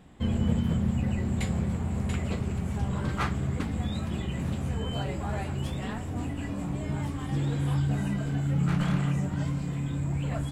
Gong Garden - Temptle Gongs Atmos
Recorded in Michael Askill's Gong Garden, Melbourne. The Gong Garden is an interactive soundscape, where people are invited to play, feel and listen to a myriad of gongs that are set out.
Temple Gongs